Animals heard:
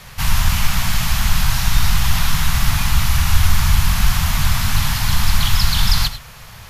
Ovenbird